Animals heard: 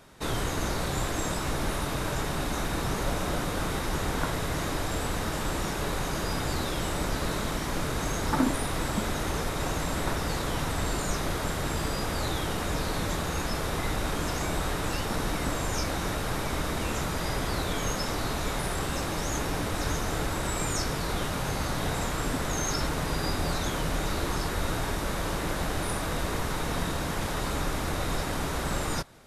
Rufous-collared Sparrow